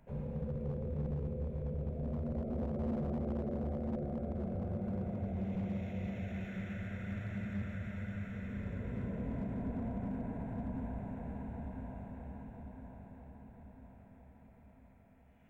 Horror Background Sound or Music
A generic horror track of distorted whale-like moaning. Generally loops well.
Name: Horror Game Background Sound/Music (Loop)
Length: 3:14
Type: Background Loop